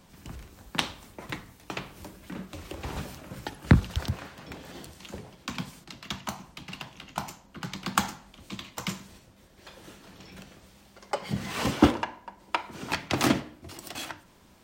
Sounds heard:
footsteps, keyboard typing, wardrobe drawer open close